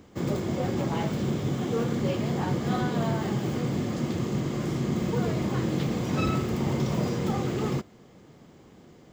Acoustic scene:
subway